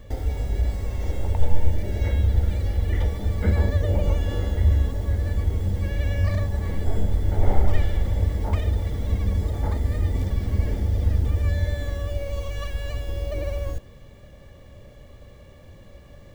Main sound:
mosquito